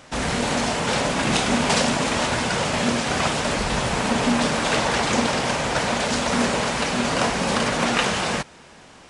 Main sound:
rain